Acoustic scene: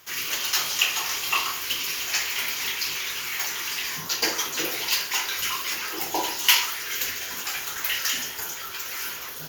restroom